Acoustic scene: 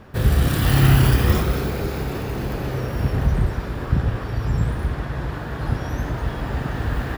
street